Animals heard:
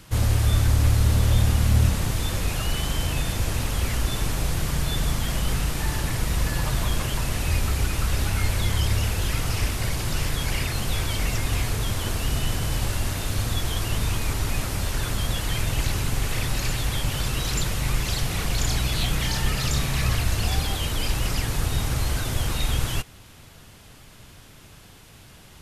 Blue-naped Mousebird, Pygmy Batis